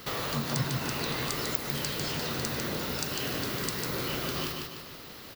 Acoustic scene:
park